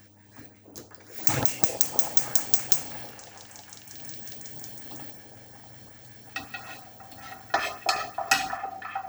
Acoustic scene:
kitchen